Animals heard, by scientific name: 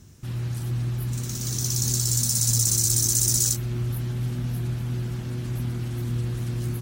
Chorthippus biguttulus